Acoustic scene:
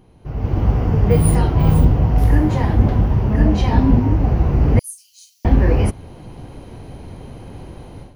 subway